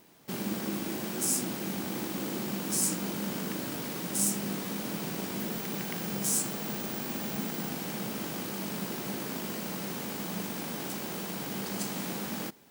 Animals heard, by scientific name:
Chorthippus brunneus